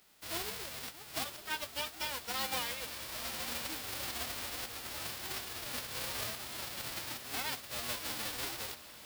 CRATO FEIRA
People buying spices on a quiet day at the streetmarket in Crato, Ceara Brazil-northeast
brazil, field-recording, market, portuguese, streetsellers, talking